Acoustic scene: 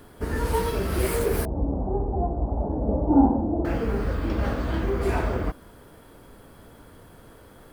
subway station